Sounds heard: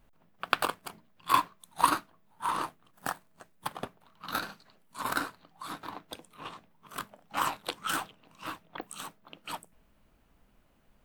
chewing and mastication